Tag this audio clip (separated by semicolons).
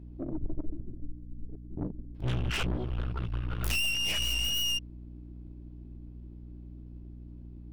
UFO; Effect; Space; Sci-FI; Alien; Scary; Monster; Connection; Radio; Sound; Spacecraft